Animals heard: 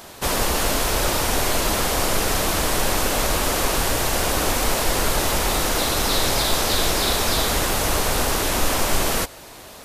Ovenbird